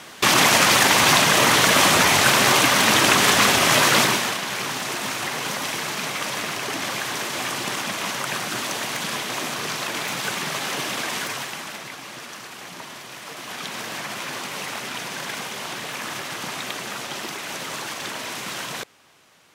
A brook near my home.
I like it’s sound but not easy to record.
But here I try again with my Zomm F4 and Sennheisser MKE 600.
I did some adjustments with an equalizer and I'm happy with resault so far. But I'm not completely convinced, maybe I'll try again sometime later :
Zomm F4 and Sennheisser MKE 600